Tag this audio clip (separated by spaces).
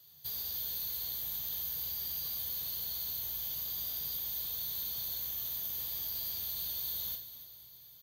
birds ambience animals car-passing ambiance rural engine garden meadow-land calm ambient farm nightly tractor farmland farmwork cicadas country japan night nature atmosphere rain guesthouse rainy field-recording countryside crickets farmhouse